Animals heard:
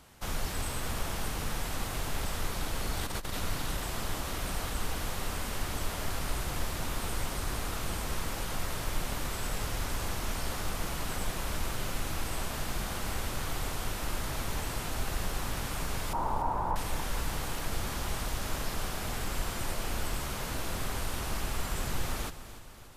Golden-crowned Kinglet